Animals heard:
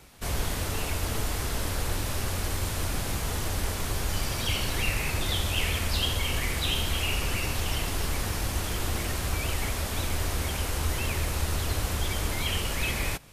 Black-headed Grosbeak, Orange-crowned Warbler